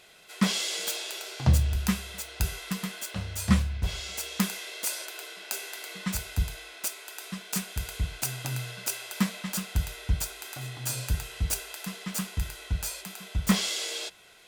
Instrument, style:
drum kit, jazz